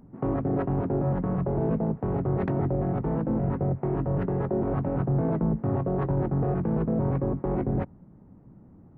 let the organ do the talking
loop, synth, organ, synthsizer, bassline, bass, groove, electronic, sylenth, ableton, techno, synthesizer